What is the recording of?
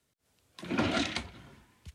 A drawer opening.
drawer-opening, opening, drawer, open